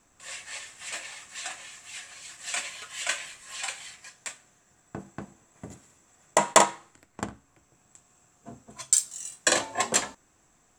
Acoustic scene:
kitchen